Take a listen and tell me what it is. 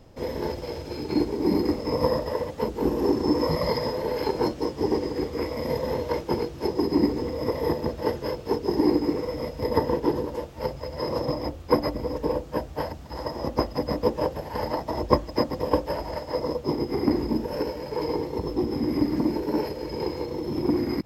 Stone rolling on stone pestle & mortar
a pestle and mortar scraping against each other. stone on stone. recorded on a rode ntg3.